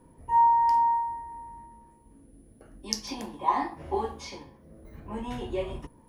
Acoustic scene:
elevator